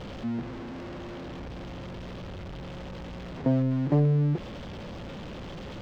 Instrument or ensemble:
electric guitar